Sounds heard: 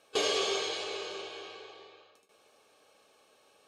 crash cymbal, cymbal, percussion, musical instrument, music